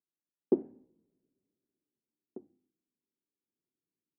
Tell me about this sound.
Windows being broken with various objects. Also includes scratching.
break, breaking-glass, indoor, window